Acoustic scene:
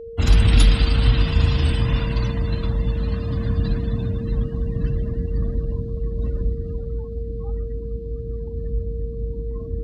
residential area